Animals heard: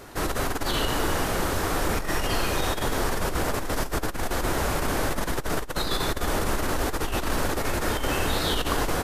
Blue-headed Vireo, Hermit Thrush